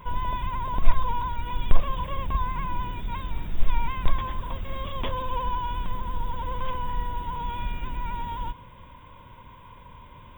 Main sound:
mosquito